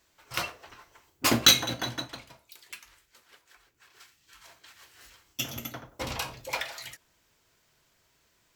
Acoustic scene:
kitchen